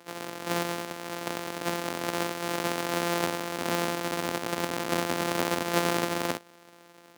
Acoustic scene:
cafe